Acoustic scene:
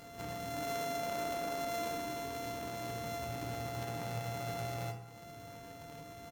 elevator